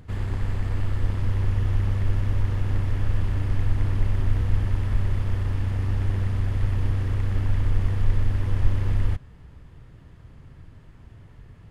A recording of my fan being on. Recorded using the Zoom H4N device
background, buzz, drone, fan, h4n, hum, noise, recording, self-recorded, zoom